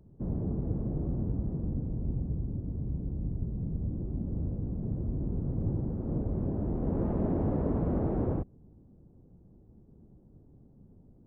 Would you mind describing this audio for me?
Wind-ESP-Monophonic-synth
A wind ambience sound created with Logic Pros ESP Monophonic synthesizer using the Noise generator and frequency cutoff-filter.